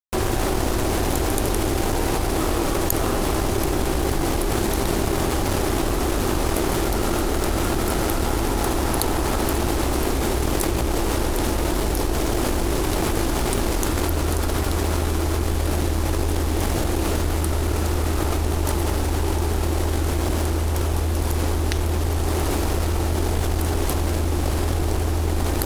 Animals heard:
Canada Goose